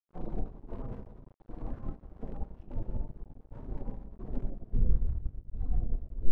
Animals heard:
Eurasian Skylark